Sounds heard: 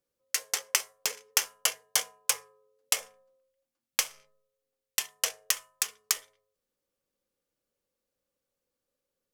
tap